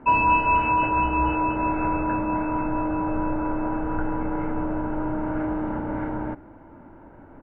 ClassBell Regenboog Sint-Jans-Molenbeek Belgium
Sound of the class bell form 'De Regenboog' school in Sint-Jans-Molenbeek, Brussels, Belgium